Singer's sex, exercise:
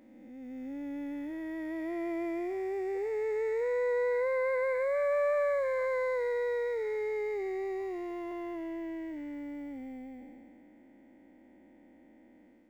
male, scales